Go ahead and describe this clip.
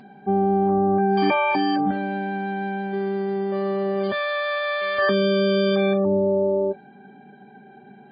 Recordings of a Yamaha PSS-370 keyboard with built-in FM-synthesizer